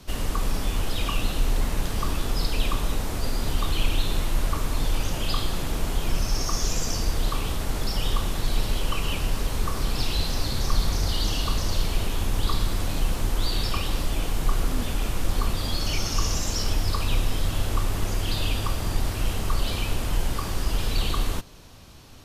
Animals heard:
Black-throated Green Warbler, Northern Parula, Ovenbird, Red-eyed Vireo, Unknown Mammal